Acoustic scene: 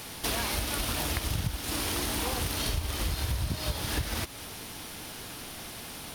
park